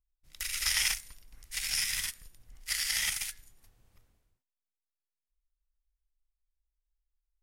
plastic salt mill